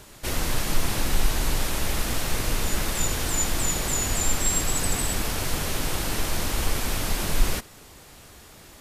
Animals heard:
Golden-crowned Kinglet, Red-breasted Nuthatch